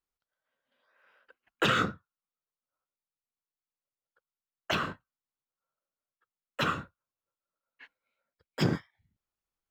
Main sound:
cough